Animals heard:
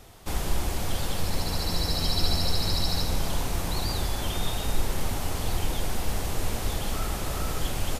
Blackburnian Warbler, Eastern Wood pewee, Pine Warbler, Red-eyed Vireo